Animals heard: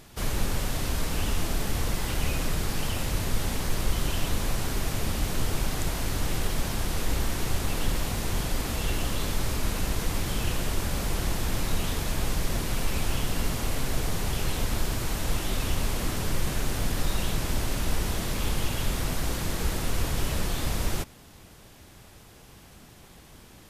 Red-eyed Vireo